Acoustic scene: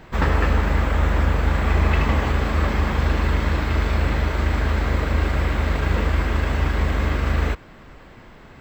residential area